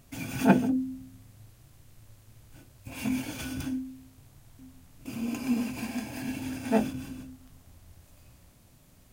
full soda can slid across table. Four instances. Recorded with a Sony ECM-99 stereo microphone to SonyMD.